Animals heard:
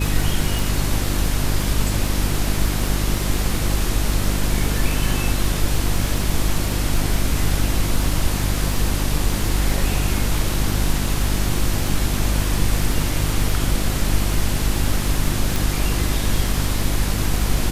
Swainson's Thrush